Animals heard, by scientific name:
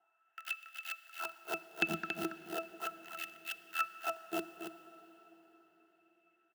Metrioptera saussuriana